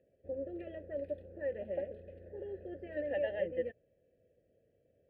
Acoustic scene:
car